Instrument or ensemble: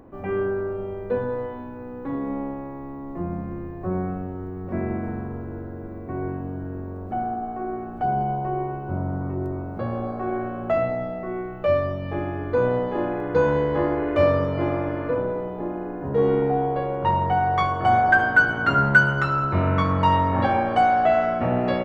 solo piano